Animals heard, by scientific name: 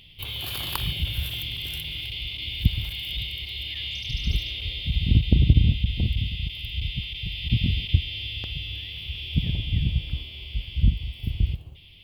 Diceroprocta grossa